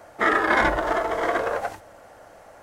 essen mysounds manei
one marble rolling on the table
Essen, germany, mysound, object